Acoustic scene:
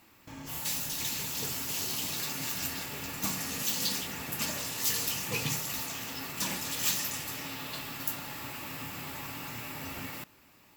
restroom